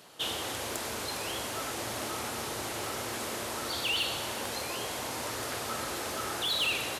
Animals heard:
American Crow, unidentified bird